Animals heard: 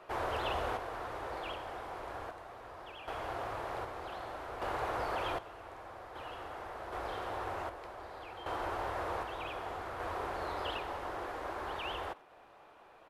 Red-eyed Vireo